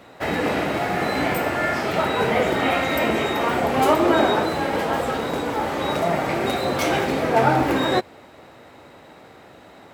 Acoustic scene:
subway station